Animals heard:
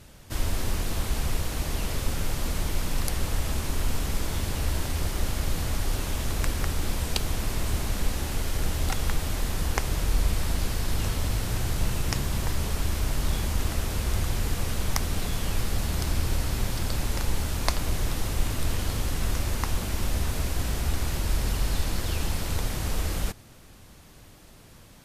Blue-headed Vireo, Dark-eyed Junco